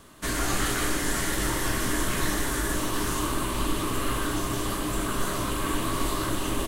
The rumble comes from "pesupallo" that is rolling inside the washing machine.
kallio, listen-to-helsinki, locativesoundws09, sound-diary, torkkelinkuja